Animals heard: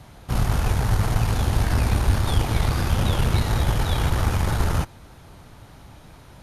American Robin, Northern Cardinal